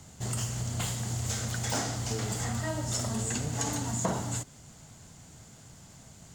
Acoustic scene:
restaurant